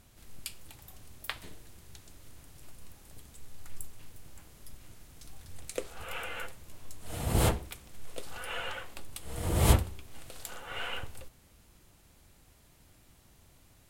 Recording of a chimney while fire is being intensified with bellows.
Fuego en la chimenea mientras es avivado con un fuelle.
Recorder: TASCAM DR40
Internal mics